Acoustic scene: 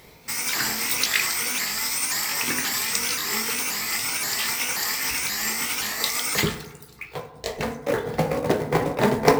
restroom